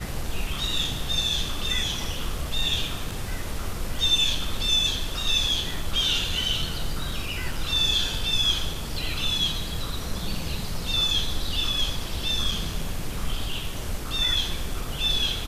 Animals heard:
American Crow, Blue Jay, Red-eyed Vireo